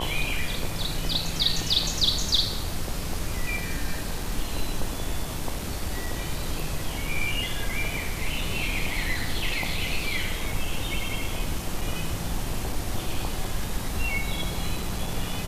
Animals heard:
Black-capped Chickadee, Ovenbird, Red-breasted Nuthatch, Rose-breasted Grosbeak, Wood Thrush